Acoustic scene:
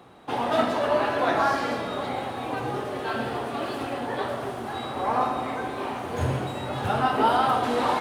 subway station